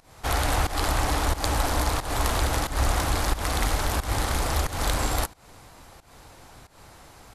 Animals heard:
unidentified bird